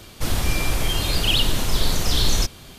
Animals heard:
Hermit Thrush, Ovenbird, Red-eyed Vireo